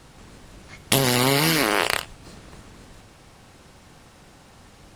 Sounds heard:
fart